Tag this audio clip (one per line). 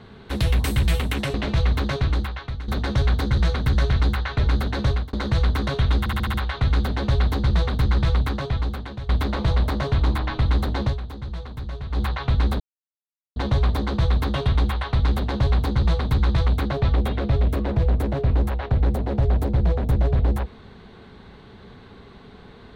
electronic
rave
dance
acid